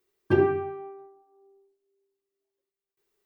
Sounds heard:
bowed string instrument, musical instrument, music